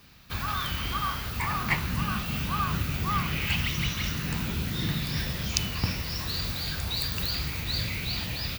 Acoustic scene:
park